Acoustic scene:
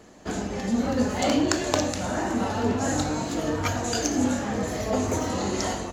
restaurant